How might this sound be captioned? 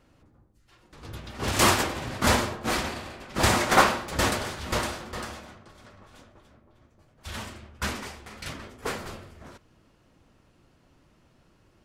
Metal,Rattle,Ambient
A great layer! With a bit of processing this file can satisfy any number of rattle-layer needs.
I also always love to hear about how it was used!